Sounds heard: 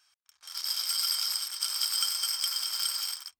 glass